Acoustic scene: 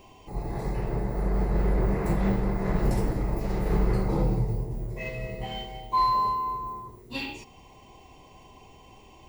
elevator